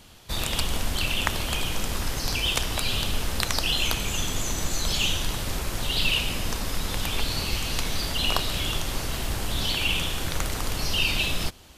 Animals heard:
Black-and-white Warbler, Black-throated Blue Warbler, Red-eyed Vireo